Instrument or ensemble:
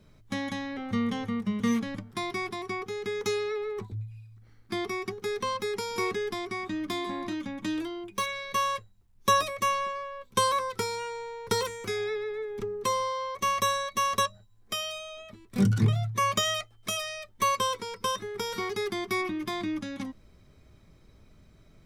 acoustic guitar